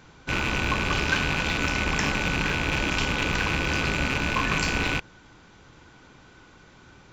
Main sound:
pump